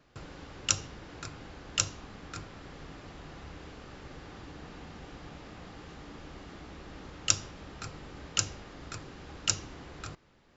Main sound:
valve